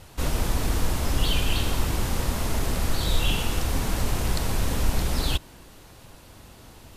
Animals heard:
Red-eyed Vireo